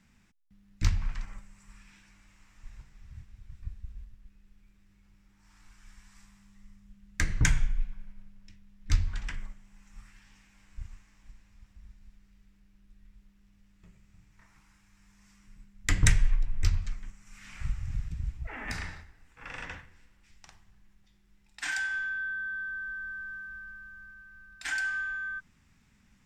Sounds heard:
bell ringing, door open close